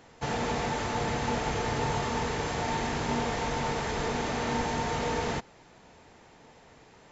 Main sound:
fan